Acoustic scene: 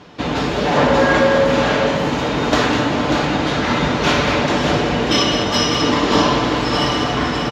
restaurant